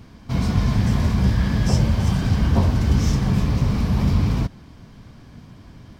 Field recording inside the quiet area on a dutch train.